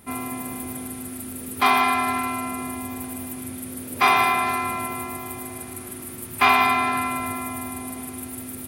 EXT Siguenza, Spain NIGHT: Mountain sounds, Cathedral Church bells, crickets, birds, distant airplane, minor vehicle sounds
This is a recording on the hilltop across from the historical town of Siquenza, Spain at 9:00pm in September 2019. The recording contains nature sounds, crickets, light airplane noise and some minor industrial noise from the town.
This is the longer recording that various other clips were made from.
Recorded with Shure MV88 in Mid-side, converted to stereo.
travel, outside, background-sound, church, bells, background, cathedral, night, atmos, atmospheric, atmo, nature, Siguenza, ambiance, field-recording, Spain, crickets, mountain, atmosphere, ambience, soundscape, ambient